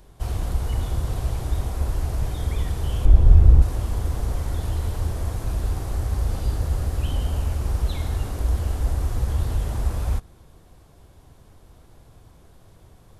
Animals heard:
Gray Catbird